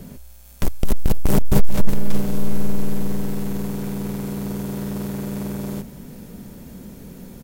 Some interesting noise clipped while recording.